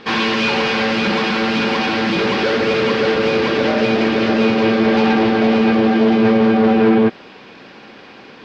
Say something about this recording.
sound of the birds in SUN
future, radio, space, wave